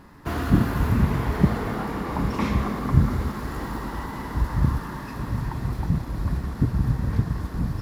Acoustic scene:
residential area